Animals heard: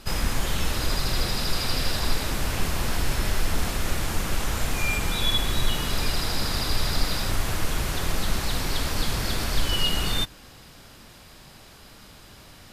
Blackburnian Warbler, Dark-eyed Junco, Hermit Thrush, Ovenbird, Red-eyed Vireo